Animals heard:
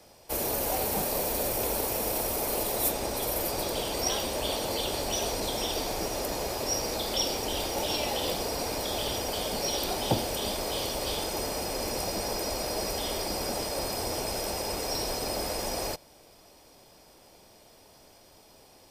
Cinnamon-chested Bee-eater, Gray Apalis